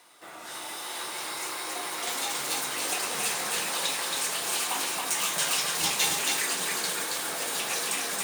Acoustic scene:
restroom